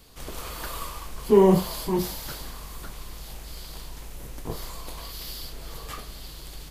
I'm asleep in a cottage in the woods of "de Veluwe" in the Netherlands and after a noisy sigh I stop breathing for a while to continue with a snore. It's what is called an Apnoea. Lot's of people, especially those who snore, have this in their sleep. It sounds a bit frightening but it's harmless. Besides this silence you hear the wind moving the trees causing drips of water to fall on the roof of the cottage.
bed, body, breath, dripping, field-recording, human, nature, rain, raindrops, water